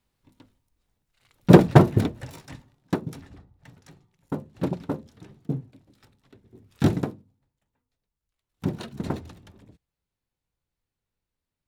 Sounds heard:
thump and thud